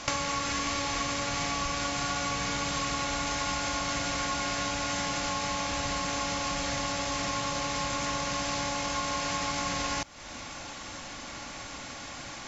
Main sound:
fan